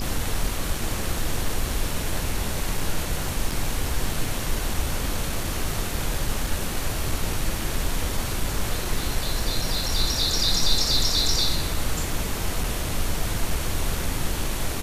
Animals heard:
Ovenbird